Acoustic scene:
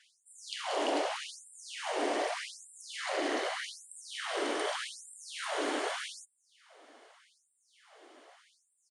park